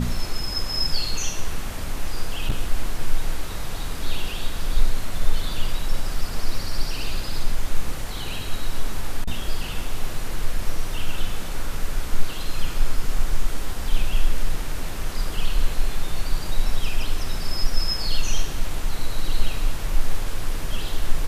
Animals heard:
Black-throated Green Warbler, Eastern Wood pewee, Ovenbird, Pine Warbler, Red-eyed Vireo, Winter Wren